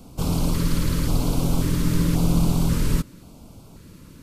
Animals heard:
Golden-crowned Kinglet, Red Squirrel